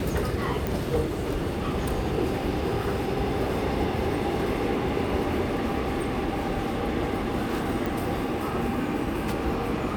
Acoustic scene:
subway station